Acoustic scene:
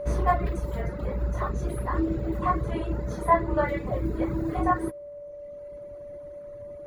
subway